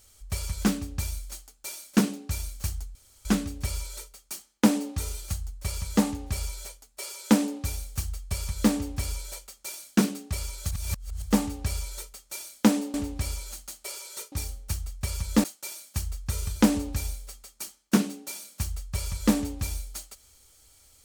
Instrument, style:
drum kit, hiphop